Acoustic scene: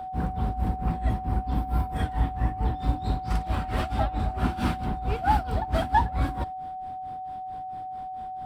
park